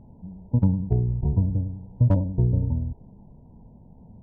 bass weird
acoustic guitar with in-the-hole pickup.
recording slowed down and two octaves lower.
source for drone uploaded the same day to here.
guitar, acoustic, manipulation, snippets